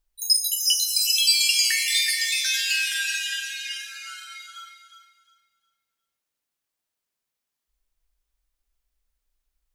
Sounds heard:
chime, bell